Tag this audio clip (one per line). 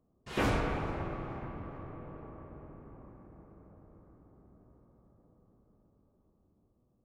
anger
blood
disonances
knife
shock
slice
terror
vengeance